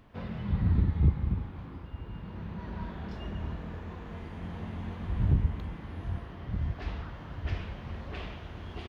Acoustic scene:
residential area